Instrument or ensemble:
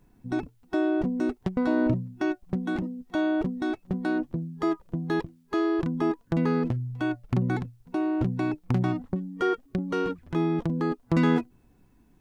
acoustic guitar